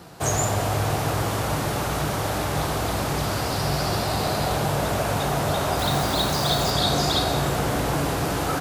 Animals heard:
Blackburnian Warbler, Ovenbird, Pine Warbler